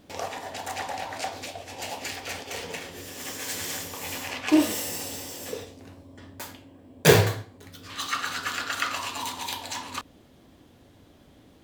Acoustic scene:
restroom